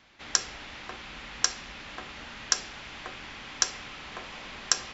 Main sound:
valve